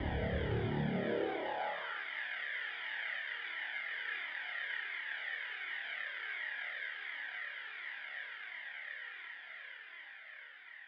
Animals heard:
Yellow-whiskered Greenbul